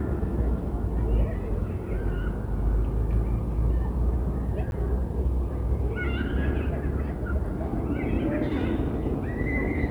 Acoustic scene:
residential area